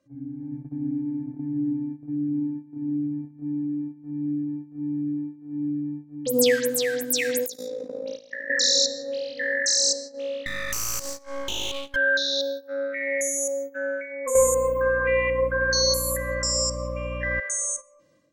microKorg and Garageband VST.
birdsong, jungle, synthetic-atmospheres